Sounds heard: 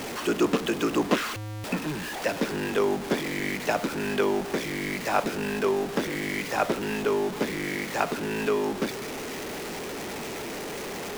singing, human voice